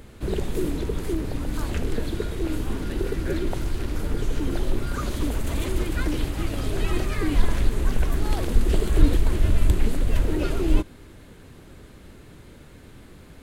I stood amongst a large group of pigeons that were being fed and chased by others. Recorded with The Sound Professionals in-ear mics into a modified Marantz PMD661.